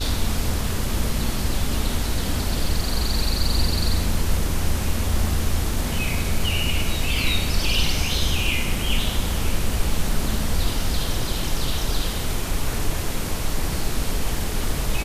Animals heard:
American Robin, Black-throated Blue Warbler, Ovenbird, Pine Warbler, Scarlet Tanager